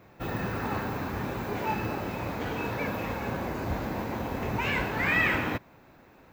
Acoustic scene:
park